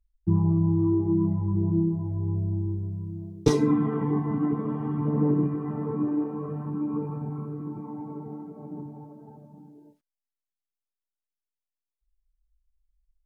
Hypo-Strings-150bpm
Low-budget Synth-String loop.
Nothing special.
synthetic, electronic, synth, synthesizer, loop, 150bpm, electro, string, soft